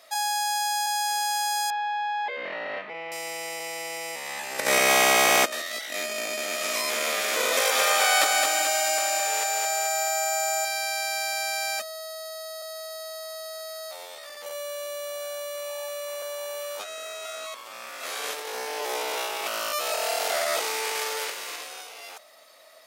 05 Me at the intensive stereocare after treatment by Dr. Stereo Phil
All systems halted (slowly developing glitch)
useless, noise-dub, noise, silly, glitch, mangled, nifty